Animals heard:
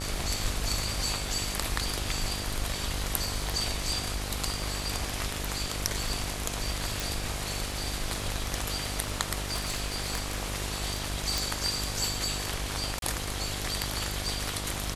American Robin